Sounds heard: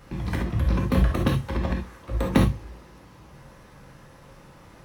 keyboard typing